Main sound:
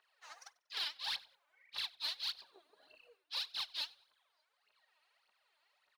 sniff